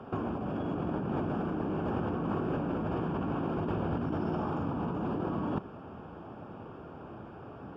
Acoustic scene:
subway station